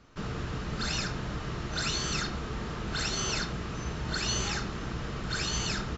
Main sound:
slide rail